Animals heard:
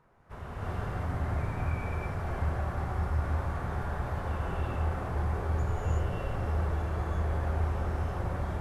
Baltimore Oriole